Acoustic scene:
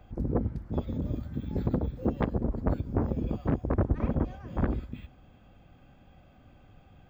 residential area